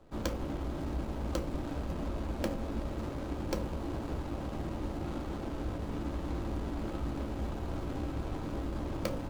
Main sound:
valve